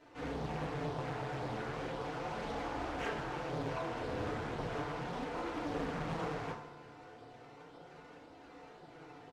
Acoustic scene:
bus